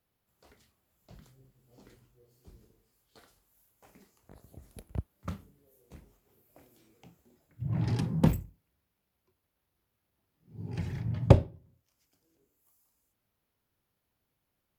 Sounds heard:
footsteps, wardrobe drawer open close